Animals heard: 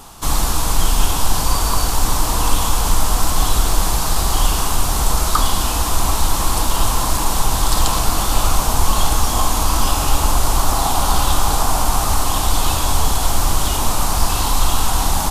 Black-throated Green Warbler, Brown Creeper, Red-eyed Vireo